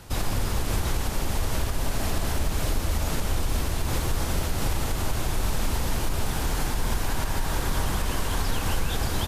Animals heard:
Purple Finch, Red Crossbill, Yellow-rumped Warbler